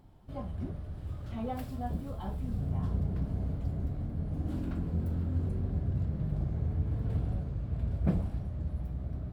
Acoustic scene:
bus